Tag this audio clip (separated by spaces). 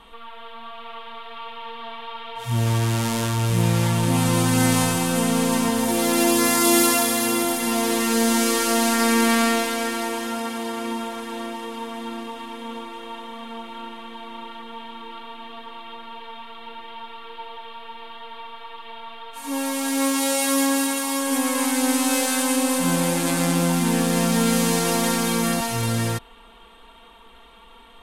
engl knight vitz